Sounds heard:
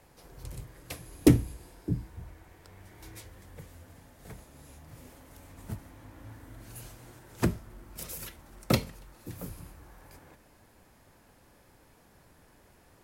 wardrobe drawer open close